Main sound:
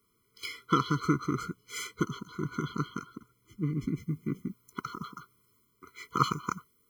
laughter